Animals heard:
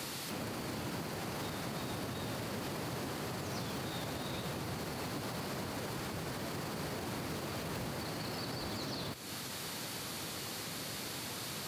Mountain Chickadee, Yellow-rumped Warbler